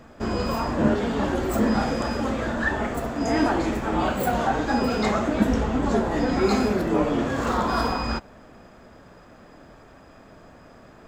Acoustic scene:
crowded indoor